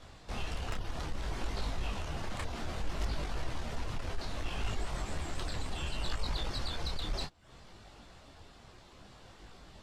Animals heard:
Black-and-white Warbler, Ovenbird, Scarlet Tanager